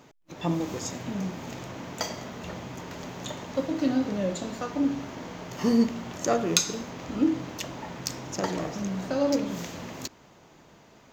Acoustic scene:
restaurant